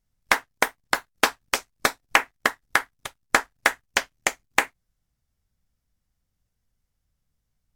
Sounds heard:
clapping, hands